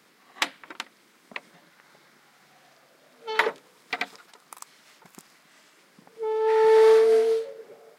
Woodland Walk
A binaural field-recording of walking through a woodland.The recording begins at a creaky gate followed by a visit under a bridge to check if birds are nesting there, then the walk through the woods over varying terrain , leaves stony track and grassland. DIY Panasonic WM-61A binaural mics > FEL BMA1 >Zoom H2 line-in.
creak, footsteps, water, stream